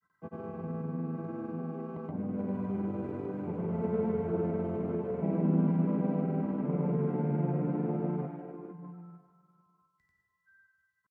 Loops -- Stargaze Movement
Loops I used for my short podcast series "Spoken Through." Made in ProTools.
quantized, loops, rhythmic